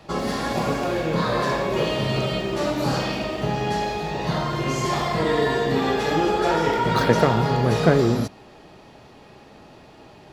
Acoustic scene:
cafe